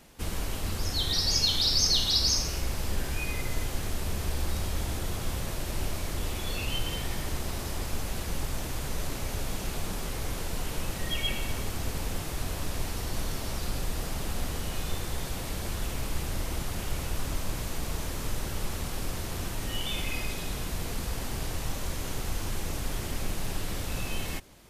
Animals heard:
Common Yellowthroat, Wood Thrush